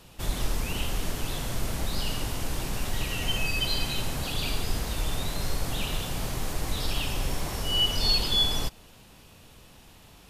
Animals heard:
Black-throated Green Warbler, Eastern Wood pewee, Great Crested Flycatcher, Hermit Thrush, Red-eyed Vireo